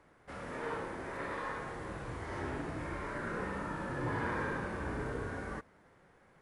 cave monsters
Sound of scary monsters living in caves...
monsters, scary